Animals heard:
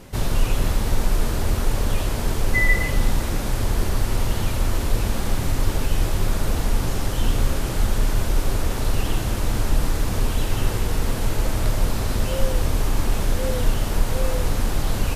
Blue Jay, Red-eyed Vireo